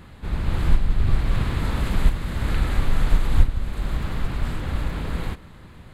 Embankment, walking across Waterloo Bridge
ambiance, background-sound, ambient, field-recording, city, soundscape, general-noise, ambience, atmosphere, london